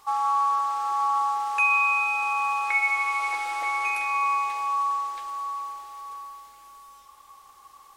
barneys chimes2
Windchimes
Recorded on Zoom H4n